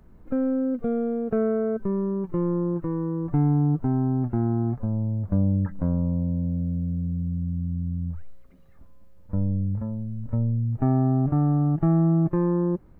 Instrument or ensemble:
electric guitar